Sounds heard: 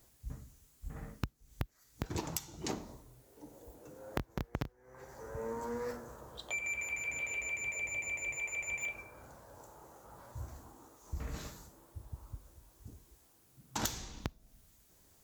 bell ringing, door open close, footsteps